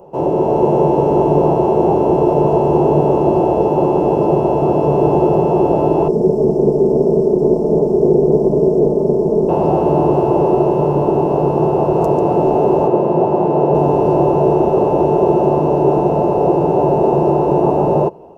airplane-interior-volo-inflight strong
this bank contains some cabin recordings by a contact mic placed in different locations.
recorded by a DY piezo mic+ Zoom H2m
air-berlin, aircraft, airplane, berlin, cabin-noise, contact, field-recordings, flight, jet, jet-engine, mono, piezo, transportation